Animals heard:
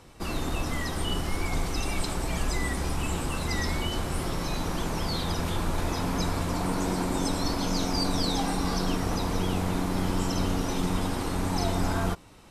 Yellow-backed Oriole, unidentified bird